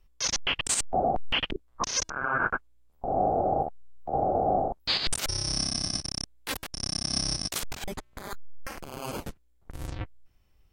A really destroyed beat from an old drum machine processed with Nord Modular and other effects.